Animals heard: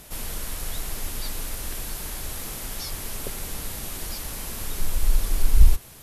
Hawaii Amakihi